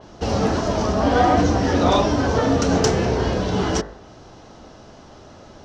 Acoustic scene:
crowded indoor